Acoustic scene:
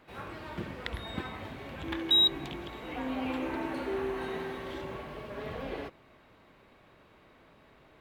subway station